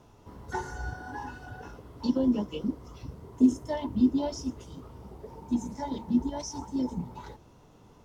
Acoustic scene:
subway